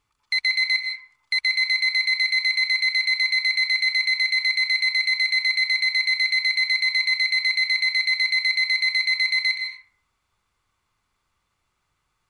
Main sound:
alarm